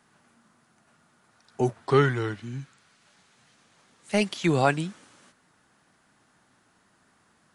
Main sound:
speech